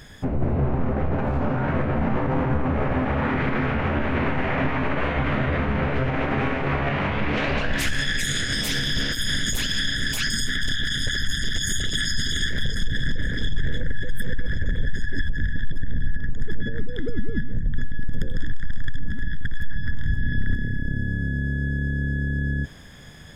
Fx Glitch 1